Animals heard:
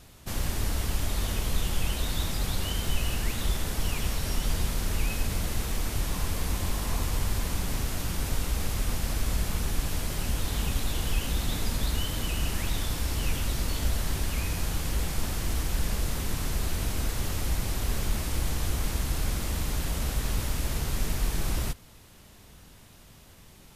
Black-throated Green Warbler, Hairy Woodpecker, Purple Finch